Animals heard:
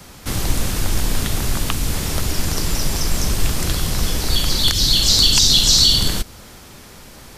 Blackburnian Warbler, Ovenbird